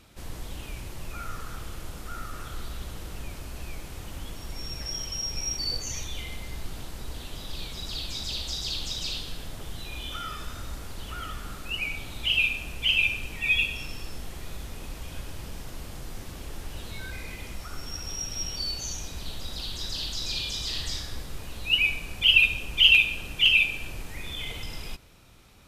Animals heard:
American Crow, American Robin, Black-throated Green Warbler, Ovenbird, Red-eyed Vireo, Tufted Titmouse, Wood Thrush